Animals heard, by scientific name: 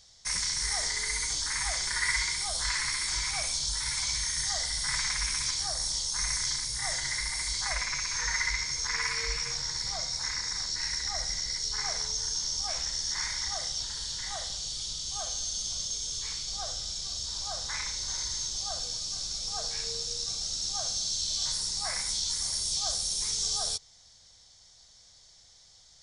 Boana albopunctata, Physalaemus cuvieri, Pithecopus azureus